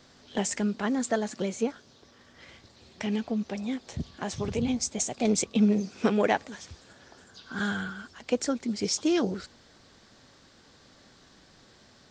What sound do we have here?
Guacimara Martínez
Record de la Plaça de l'Església
Remembrance of the Church Square
Brossart, Square, Bells, Esglesia, Remembrance, Church, Teacher, Bordils, Campanes